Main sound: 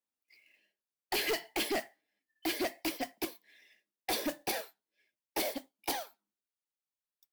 laughter